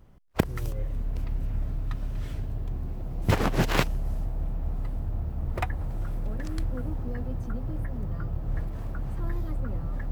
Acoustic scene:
car